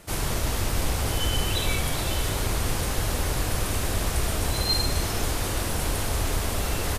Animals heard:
Hermit Thrush, Orange-crowned Warbler